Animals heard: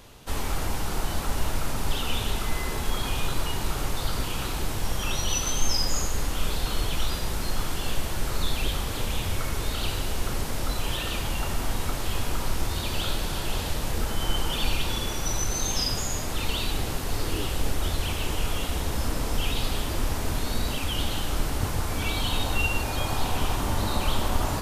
Black-throated Green Warbler, Hermit Thrush, Red-eyed Vireo